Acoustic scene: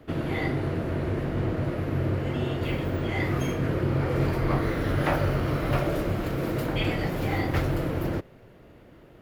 elevator